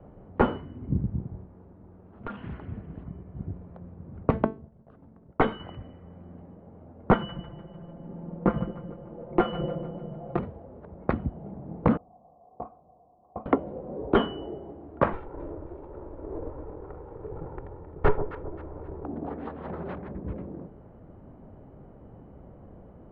Bat Bludgeoning
Foley sound effect of aluminum bat used to bludgeon a victim. Produced by a wooden bat struck against a metal post covered in foam, with some chicken bones for texture.
baseball-bat, Bat, crunching